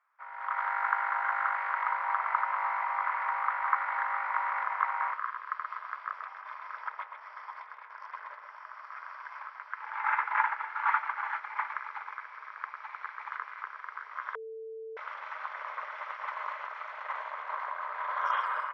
Recorded by me on a Tascam DR-05.
appliances, bosch, brew, brewing, cafe, coffee, espresso, machine, maker